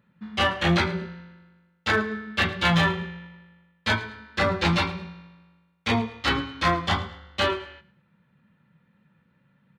Night String
A melodic type sound recorded at 97bpm.
string, synth